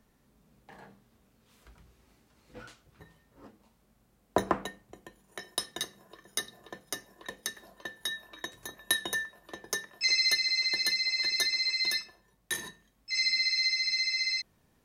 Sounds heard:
cutlery dishes, phone ringing